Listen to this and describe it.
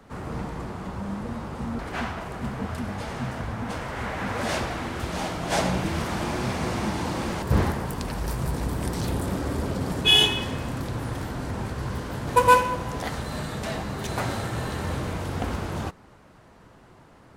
Zone B 150325 MARCY
mix street marcy station II
mix, nec, marcy, street